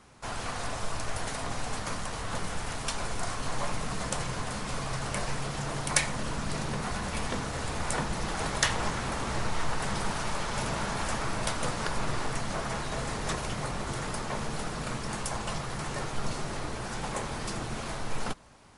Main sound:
rain